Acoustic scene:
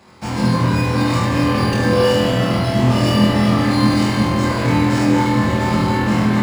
cafe